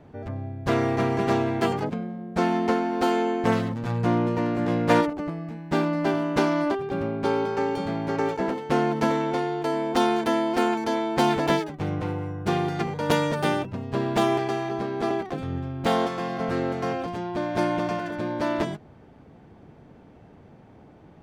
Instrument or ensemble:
acoustic guitar